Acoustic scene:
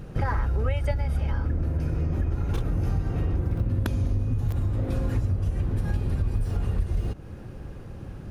car